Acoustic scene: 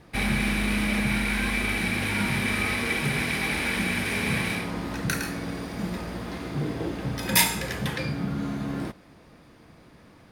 cafe